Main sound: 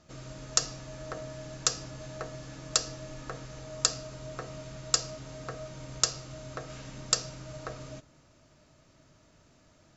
valve